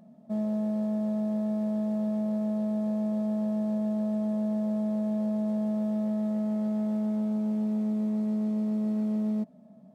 The beautiful sounds of office life.
This sound began with shorter, more lurching/lilting sounds (not in recording), which had the primal quality of ailed vocalizations. Before this recording was obtained, it leveled off into a constant droning--but not before it was christened "Chewbacca."
A lovely sound indeed to start on a Friday afternoon, with neither warning nor explanation, only to stop an hour later, equally unheralded. Then start again--until at our urgent entreaties, Management appeared to fix the problem.
Apparently it was another incident related to the HVAC system. TGIF.